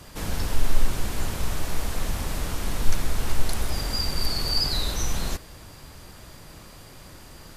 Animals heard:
American Goldfinch, Black-throated Green Warbler